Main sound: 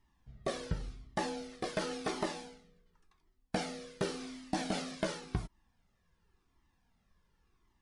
drums